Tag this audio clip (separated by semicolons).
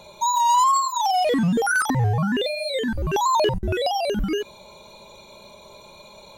synth; synthesizer; synthetic; digital; sliced; synthesis